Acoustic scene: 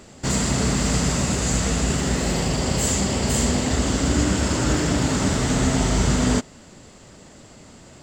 street